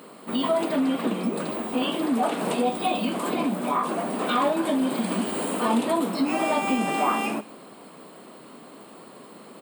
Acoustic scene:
bus